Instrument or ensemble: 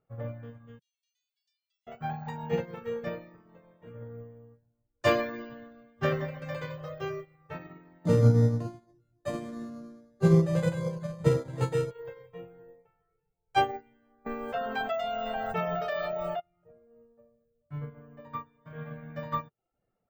solo piano